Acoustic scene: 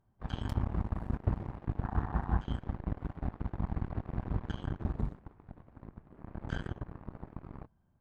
car